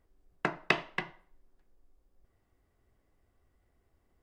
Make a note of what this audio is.
Pounding Cards On Table
Pounding cards on a wooden table to shuffle them.
card, cards, deck, fast, playing, playing-cards, poker, pounding, shuffle, shuffling, table, wood, wooden